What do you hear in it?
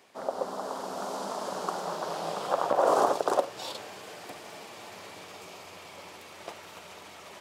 Russian military car UAZ patriot arrives and stops. Skidding on the gravel road, idling, door closing.
jeep, stop, vehicle